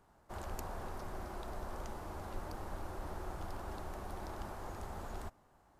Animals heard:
Blackburnian Warbler